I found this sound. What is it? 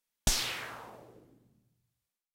electro harmonix crash drum